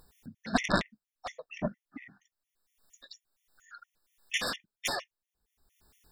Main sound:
cough